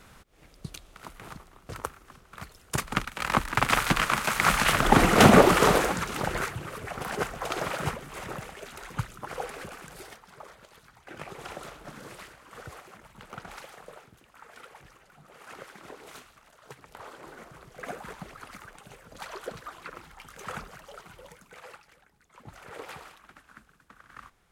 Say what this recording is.
Mies putoaa jäihin / Thin ice gives way, man falls into icy water, splashing
Heikko jää murtuu, mies putoaa veteen, loisketta, jää murtuu, lopussa mies pääsee ylös.
Paikka/Place: Suomi / Finland / Lohja, Retlahti
Aika/Date: 21.11.1988